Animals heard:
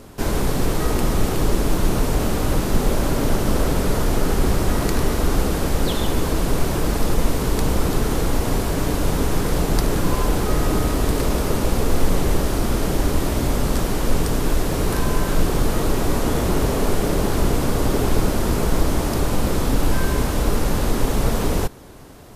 Blue-headed Vireo